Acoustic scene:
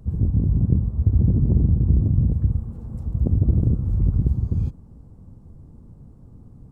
car